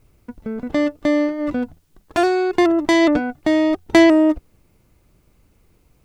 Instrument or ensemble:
acoustic guitar